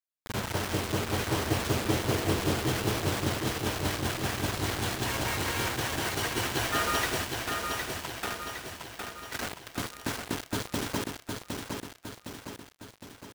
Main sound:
jackhammer